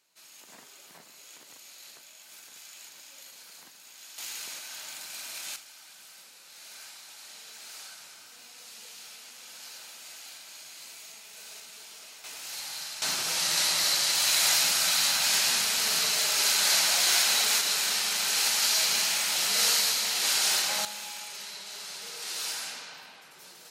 Lifting a truss by pulling down heavy chains in a factory hall.
During the build up of an audio/video festival four people were pulling down heavy chains to lift a truss about 15 meters high, for the use of four beamers projecting down to the floor. Recorded in mono with iPhone 4 (Blue Fire app).
chain, chains, church, construction, factory, hall, heavy, hoist, iron, lift, lifting, lighting, metal, metallic, move, noise, pull, pulley, rise, rising, rope, stage, truss, venue